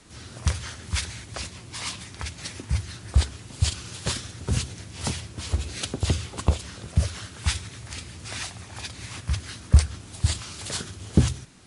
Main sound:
footsteps